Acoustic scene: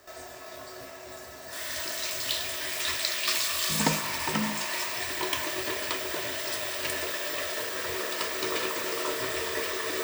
restroom